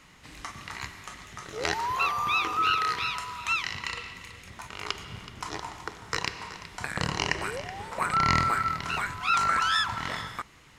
Dschungel Sarmat
Produced during "Kunst & Krempel 2019" at Olympiapark in Munich, Germany. Some sound design for a film.